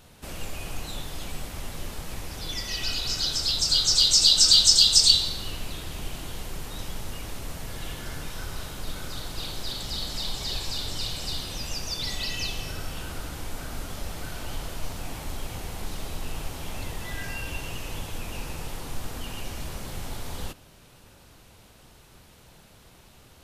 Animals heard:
American Crow, American Robin, Blackburnian Warbler, Blue-headed Vireo, Chestnut-sided Warbler, Ovenbird, Wood Thrush